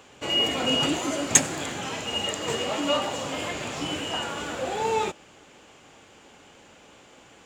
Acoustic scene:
subway station